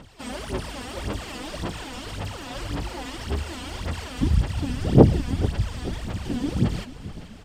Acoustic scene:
street